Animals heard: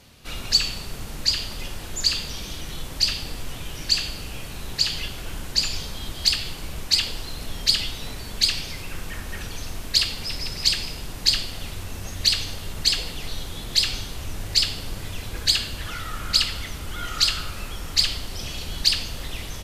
American Crow, American Robin